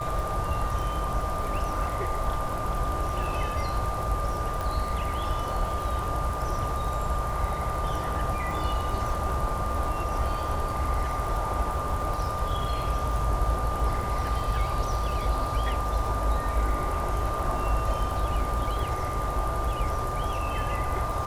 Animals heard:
American Robin, Gray Catbird, Wood Thrush